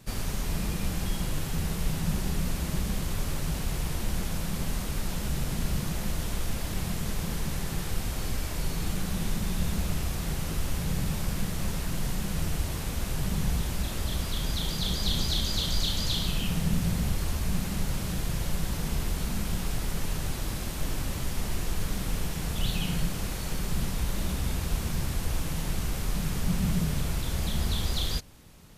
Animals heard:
Black-throated Green Warbler, Ovenbird, Red-eyed Vireo